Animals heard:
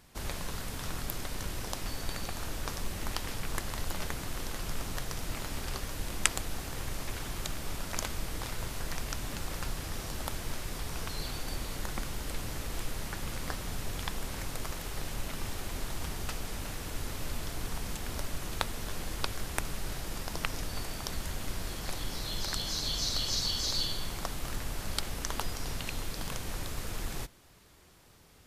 Black-throated Green Warbler, Blue-headed Vireo, Ovenbird